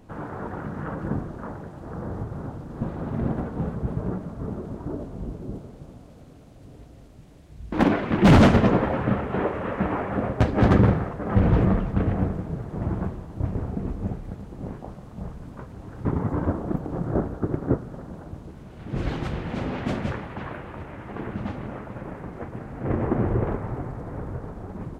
3 Hoar's thunders
no-rain, hoar, thunder